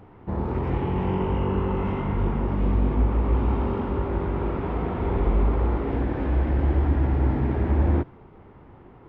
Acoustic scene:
street